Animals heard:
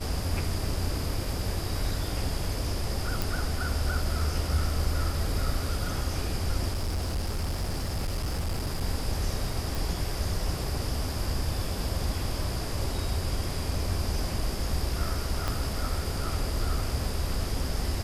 American Crow